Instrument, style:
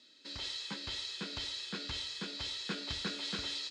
drum kit, rock